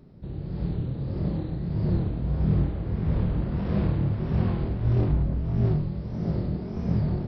engine trouble1
Aliens need a tow truck
engine, motor, weird, noise, spaceship, laser, aliens